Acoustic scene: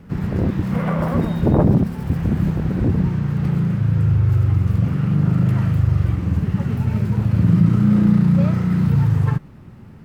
street